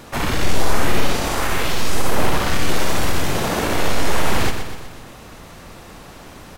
Noise Garden 14
1.This sample is part of the "Noise Garden" sample pack. 2 minutes of pure ambient droning noisescape. Spacey noise mess.